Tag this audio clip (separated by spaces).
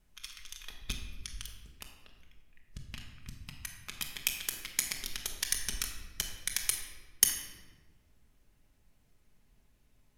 closing picking opening key pick picks unlocking lock close open unlock padlock gate security keys locking door